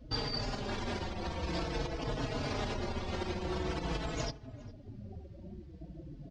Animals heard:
Black-capped Chickadee, Black-throated Green Warbler